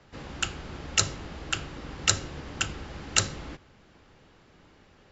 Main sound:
valve